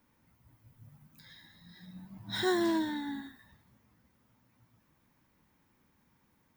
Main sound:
sigh